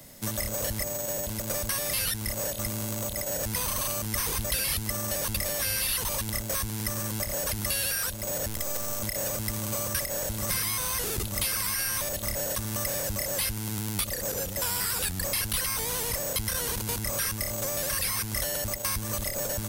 bent Speak & Spell
circuitbent speak&spell no effects